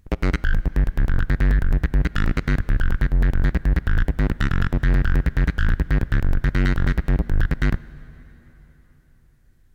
bass rumble tweaking 140bpm analog distortion
140bpm, analog, bass, distortion, rumble, tweaking